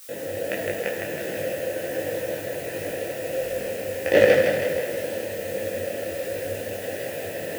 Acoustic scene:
bus